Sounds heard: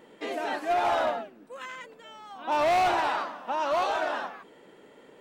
singing, human voice